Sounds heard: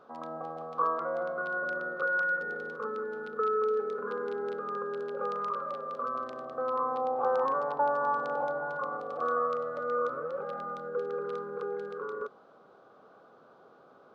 guitar, plucked string instrument, musical instrument, music